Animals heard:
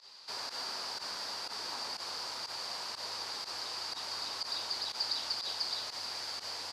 Ovenbird